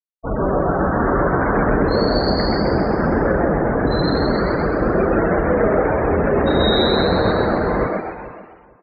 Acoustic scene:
subway station